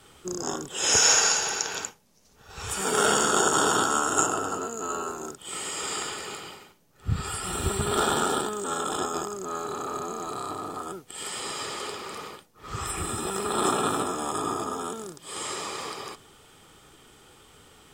The sound of breathing with bronchitis
bronchitis, darth, breathing, vader